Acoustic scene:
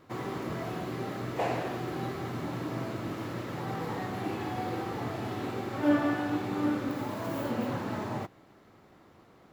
crowded indoor